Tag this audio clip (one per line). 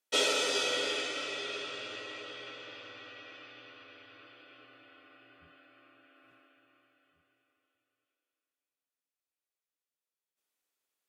drums
istanbul
percussion
skiba
zildjian